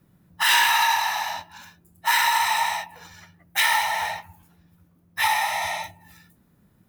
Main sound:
sigh